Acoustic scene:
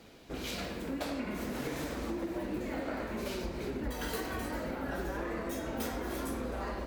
cafe